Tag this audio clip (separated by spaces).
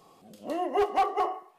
woof big dog husky shepperd